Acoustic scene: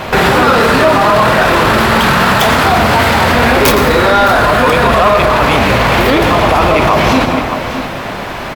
restaurant